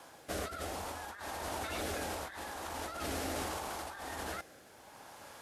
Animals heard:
Snow Goose